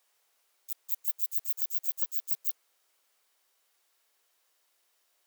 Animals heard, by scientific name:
Phaneroptera falcata